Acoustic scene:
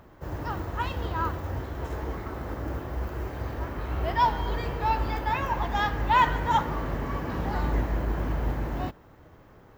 residential area